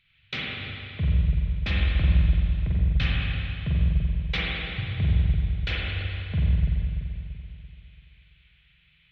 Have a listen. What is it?
Hip-hop sex drum.
Synth:Ableton Live,Kontakt.
loop, drum, Hip-hop, beat, sex, quantized, bass, drum-loop, dance, original, percs, percussion-loop, rhythm